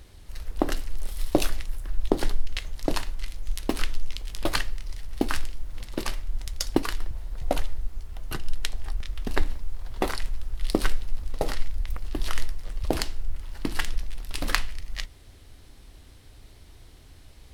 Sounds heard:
footsteps, light switch